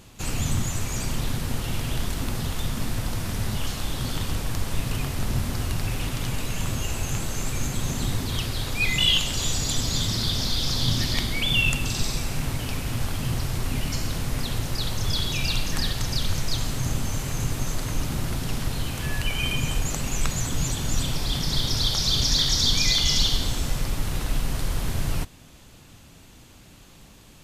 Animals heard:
Black-and-white Warbler, Ovenbird, Wood Thrush